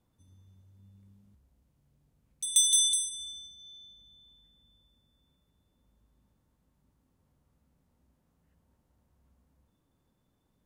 A beats of small bronze bell. The bell painted with oil paint.
See also in the package
Recorded: 03-02-2013.
Recorder: Tascam DR-40
bell, bonze-bell, clang, ding, metallic, ring, ringing, small-bell, ting